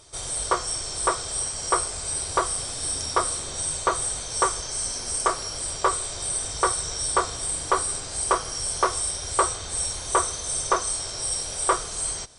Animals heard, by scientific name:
Boana faber